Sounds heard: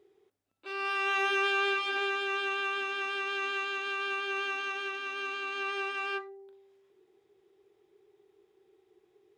bowed string instrument, musical instrument, music